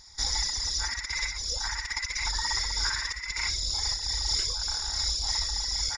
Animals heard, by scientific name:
Boana albopunctata